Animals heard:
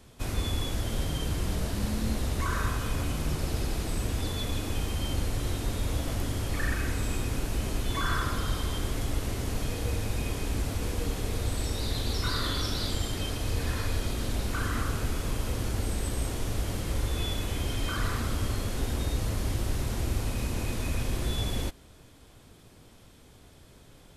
Black-capped Chickadee, Common Yellowthroat, Red-bellied Woodpecker, unidentified bird